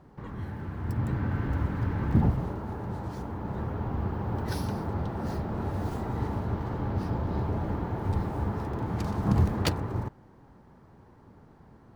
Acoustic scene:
car